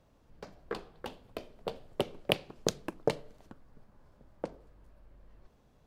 woman running on pavement stops hiheels 3
footsteps, pavement